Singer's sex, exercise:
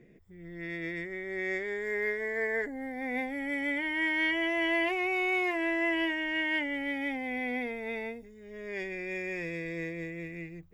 male, scales